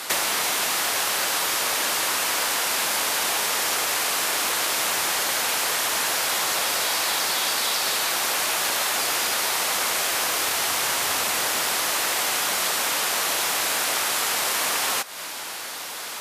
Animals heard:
Ovenbird